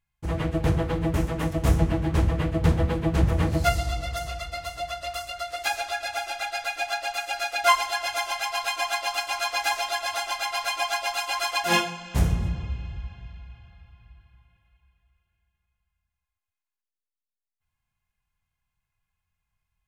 Drums and Strings dramatic intro
A String and Drum Intro made for dramatic movie scenes. It s Composed with Sequioa and under the use of Kontakt Sampler with varius Lexicon Reverbs.
Cineastic, cinema, Cinematic, Classic, drama, dramatic, dramatik, Drums, Ensamble, Epic, Epic-Drums, Epic-Percusion, fear, film, kino, Klassik, Loop, Mike, Mike-Woloszyn, movie, Percusion, score, sinister, Strings, thrill, Tunk, Woloszyn